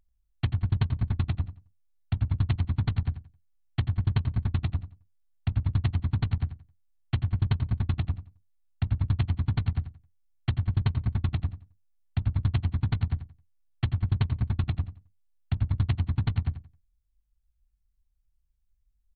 super11beat
Super fast beat. Repeated beat clip. Created with Musescore. Modified with Audacity. Might be useful for something.